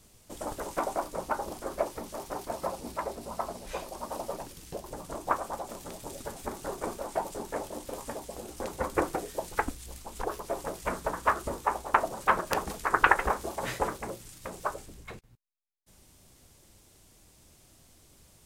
Shaking a Palmtree
shaking a palm tree anda a paper sheet at the same time.
Cali, paper, shake, sheet, Technica